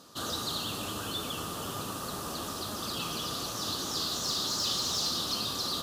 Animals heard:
American Crow, Ovenbird, Red-eyed Vireo